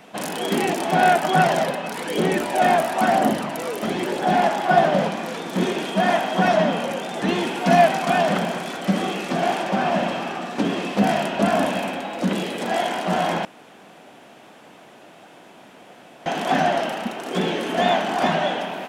Crowd shouting "sí se puede" in downtown streets, huge reverb off skyscrapers. May Day immigrants rights demonstration in Chicago. Recorded with a mini-DV camcorder with an external Sennheiser MKE 300 directional electret condenser mic. Minimal processing: zero-aligned, normalized to -3.0 dB.
city, crowd, field-recording, human, political, voice